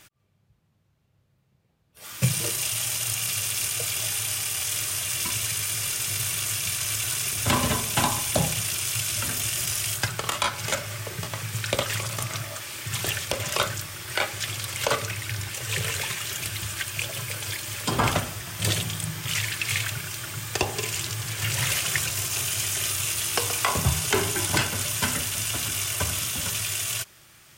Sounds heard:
cutlery dishes, running water